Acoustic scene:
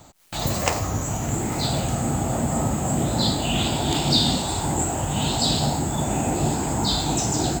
park